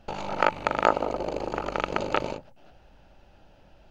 When I am making an expresso on my coffee machine, the cups sometimes rattle one against the other due to the vibration and make an interesting noise.
I have tried to setup my homemade stereo contact mic by attaching one of the piezos to each cup with sticky tape.
During the recording I realized the wiring on the contact mics was a bit defective. One of the mics was not working properly, so I ended up with only two small clips that were stereo and useable...
The other portions of the recording one of the mics was not working or was too noisy, so I ended up with only one useable channel.
rattle, vubration, expresso-cup, contact-mic, coffe-machine, homemade, piezo